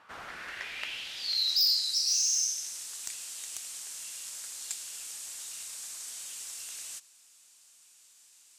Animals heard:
Black-throated Blue Warbler, Red-eyed Vireo